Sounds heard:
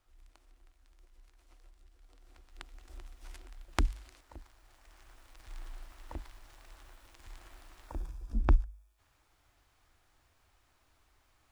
crackle